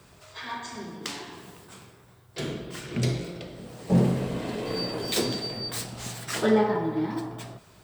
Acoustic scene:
elevator